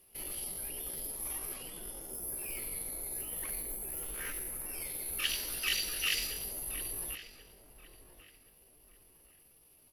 Birds in the forest from Utria at dusk, El Valle
Recordings of singing birds at dusk in the forest on the way to PNN Utria close to EL Valle, Choco, Colombia